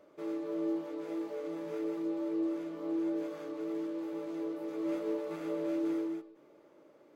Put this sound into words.
A semi-vocal pad made with granular synthesis, this has a "choirish" sound and some interesting texture and noise in the background. It has correct loop points so that it may be played indefinitely in a sampler.
ambient, choir, granular, loop, noise, pad, static, synth